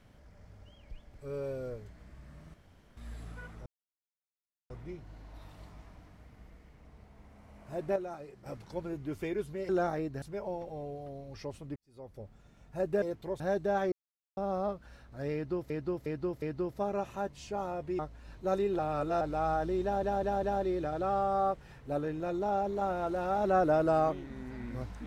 Fez-singing in the car
Local musician singing in his car while driving us back to the hotel.
Zoom H2
16 bit / 44.100 kHz (stereo)
Fez, Morocco - february 2010
Fez, field-recording, spokenwords, malevoice, Morocco, street, song, traffic, French, Moroccan